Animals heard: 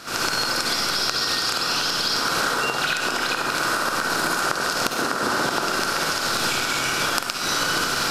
Hawaii Amakihi, Iiwi, Omao